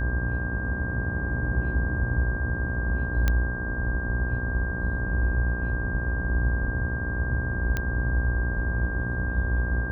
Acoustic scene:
car